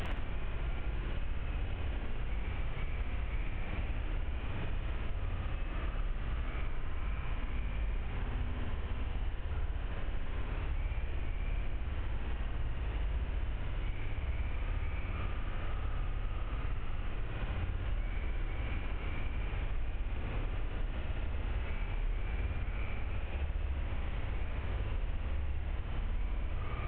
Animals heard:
American Crow, Tufted Titmouse